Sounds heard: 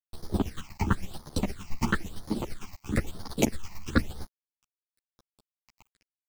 walk and footsteps